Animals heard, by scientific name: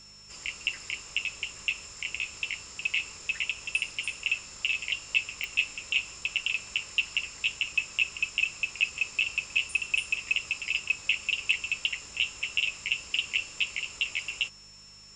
Sphaenorhynchus surdus